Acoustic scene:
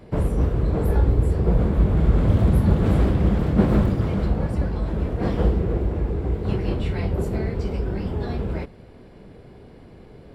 subway